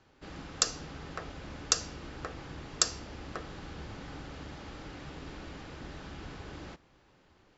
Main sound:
valve